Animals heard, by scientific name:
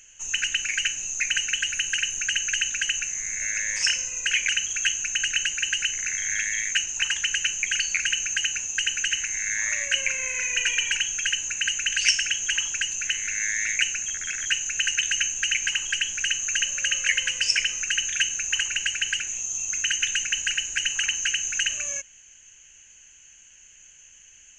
Dendropsophus minutus, Dendropsophus nanus, Leptodactylus podicipinus, Physalaemus albonotatus, Pithecopus azureus